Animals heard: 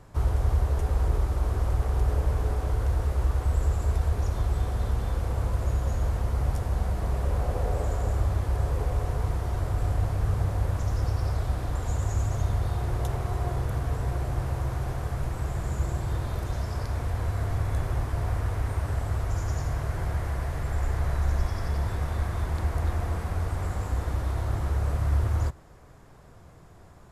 Black-capped Chickadee